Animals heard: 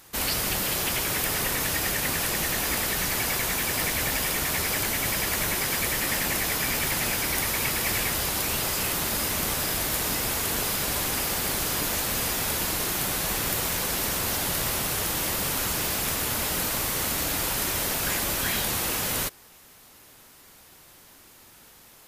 Brown Babbler